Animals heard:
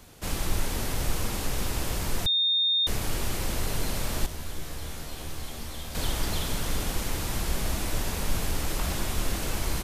Ovenbird